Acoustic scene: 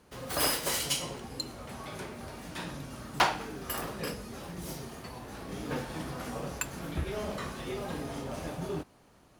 restaurant